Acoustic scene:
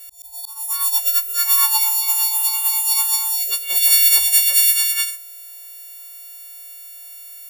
restroom